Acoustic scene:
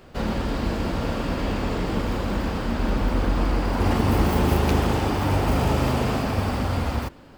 residential area